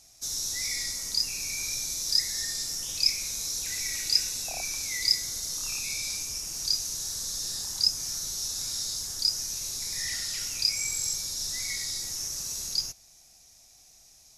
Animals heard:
Buff-breasted Wren, Hauxwell's Thrush, Pygmy Antwren